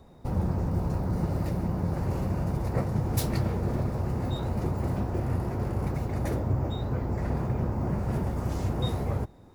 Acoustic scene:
bus